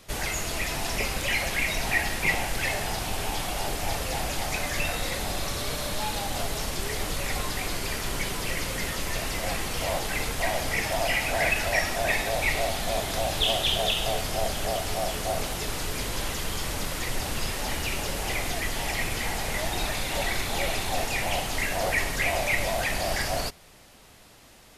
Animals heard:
Hartlaub's Turaco, Yellow-whiskered Greenbul